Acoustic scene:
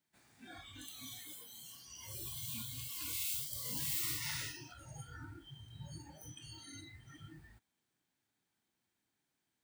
street